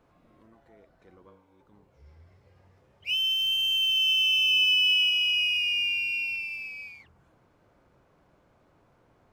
Ocarina:prespanico:VirgenDeZapopan
This audio was recorder with a ZOOM F4 + MKH 416, for a mexican documental of the virgin of Zapopan, in GDL,Jalisco.Mex.